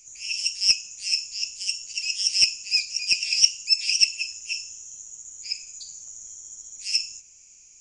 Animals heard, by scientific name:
Dendropsophus minutus, Dendropsophus nanus